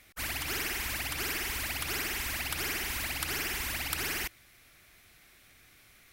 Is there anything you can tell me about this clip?
granular changecounter
Changecounter sound ran through granulab.
granular, jillys, loop, synthesis